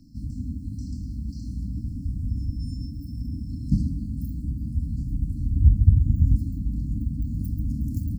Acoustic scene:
residential area